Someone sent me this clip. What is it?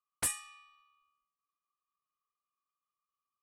Percasserole rez C 3 f
household, percussion